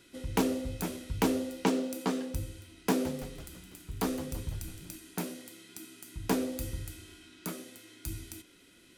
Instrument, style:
drum kit, rock